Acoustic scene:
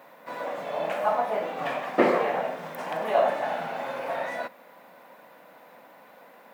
cafe